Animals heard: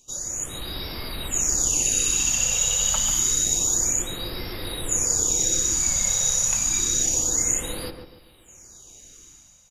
Amazonian Barred-Woodcreeper, Hauxwell's Thrush, Striped Woodcreeper